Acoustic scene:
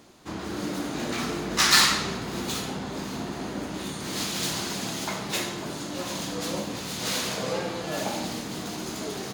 restaurant